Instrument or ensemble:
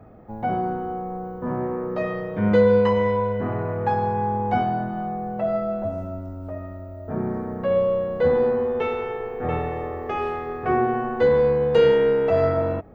solo piano